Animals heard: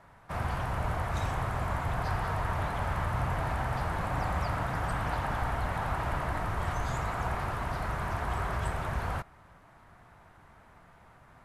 American Goldfinch, Common Grackle